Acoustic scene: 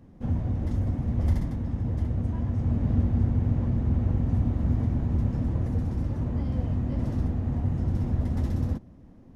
bus